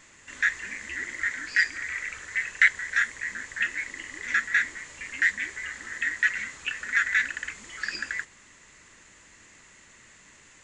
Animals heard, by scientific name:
Boana bischoffi, Dendropsophus minutus, Leptodactylus latrans